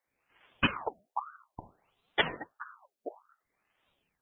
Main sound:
cough